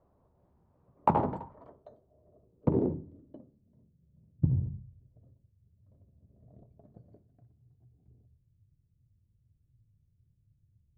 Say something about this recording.
heavy chain 211112-152243
For the 2021 version of Christmas Carol I recorded myself dragging and dropping and rattling a number of heavy chains. During the Marley Scrooge scene I would clip out segments from these recordings for the chain sounds.
carol, dropping